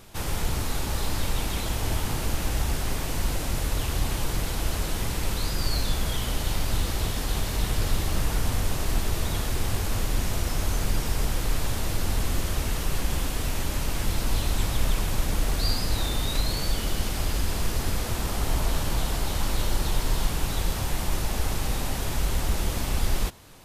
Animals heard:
Blue-headed Vireo, Brown Creeper, Eastern Wood pewee, Mourning Warbler, Ovenbird